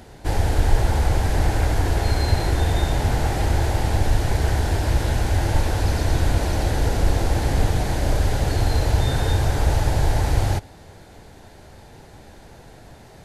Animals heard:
Black-capped Chickadee